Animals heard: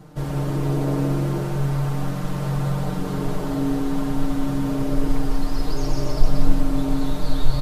Black-throated Blue Warbler, Chestnut-sided Warbler